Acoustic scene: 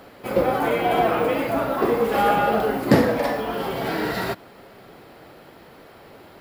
cafe